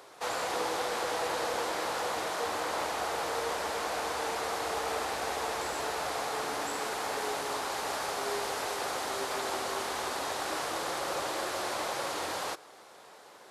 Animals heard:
unidentified bird